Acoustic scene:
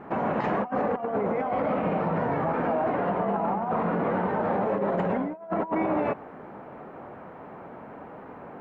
cafe